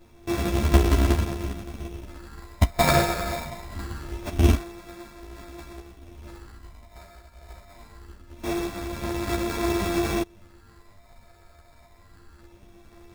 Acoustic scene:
elevator